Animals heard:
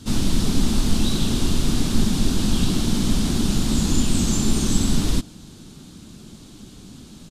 Blackburnian Warbler, Red-eyed Vireo